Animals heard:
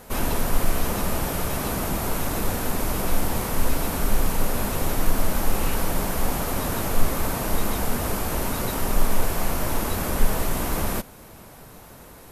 Clark's Nutcracker